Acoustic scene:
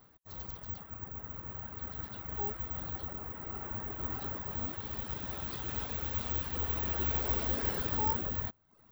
street